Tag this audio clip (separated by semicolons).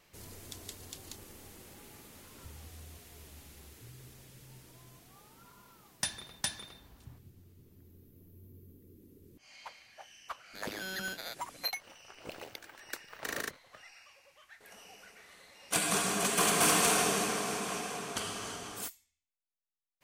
blog; presentation; soundboard; report